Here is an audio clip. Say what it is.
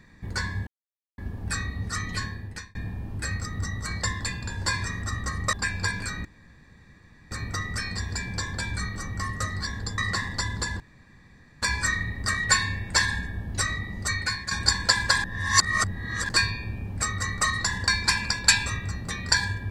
slinky sounds
The sounds were created by dragging a fork against the inner metal workings of an opened computer.
metal, slinky